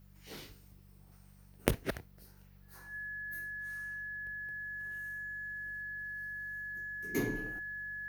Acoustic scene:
elevator